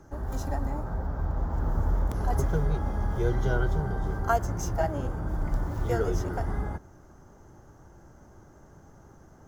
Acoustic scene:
car